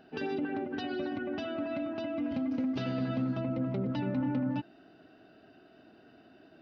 This is electric guitar sketch. Recorded with Cubase using delay and tremolo guitar effects.
130-bpm
size: 4\4
tonality: Em
130-bpm, chord, delay, echo, electric-guitar, guitar, guitar-loop, guitar-riff, instrumental, music, quickly, riff, rock, trem, tremolo